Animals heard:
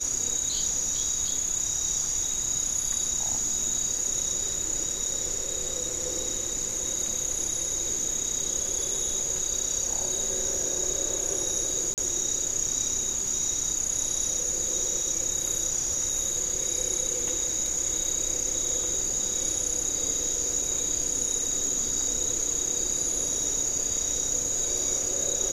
Hauxwell's Thrush, unidentified bird